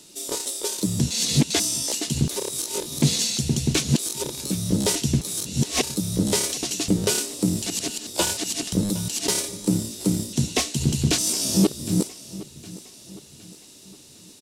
abstract mashed jungle-hop.R
a jungle mash, starts with a bunch of kicks/ crashes.....runs into a timestretched hip hop beat, interrupted by jungle flares (forward and backward).....reminds me of "knobbing"through an old am/fm tuner........
it was created in pro tools by putting the 2 beats side by side and sectioning them into one beat.
amen, bass, beat, brother, chopped, cut, drum, drums, jungle, mash, winstons